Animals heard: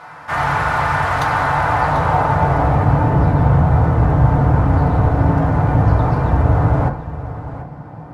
American Goldfinch